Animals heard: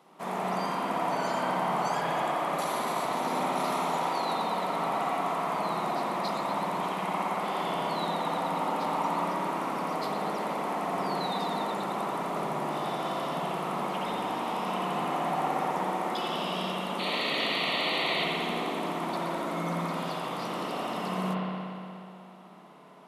American Goldfinch, Red-winged Blackbird, Wood Duck